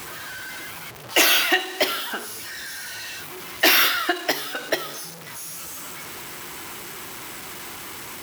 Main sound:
cough